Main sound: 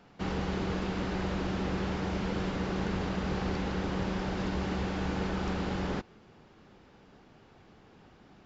pump